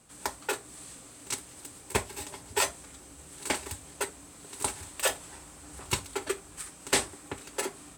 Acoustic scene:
kitchen